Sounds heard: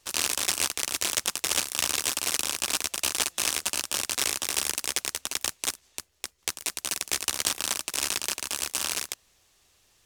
fireworks, explosion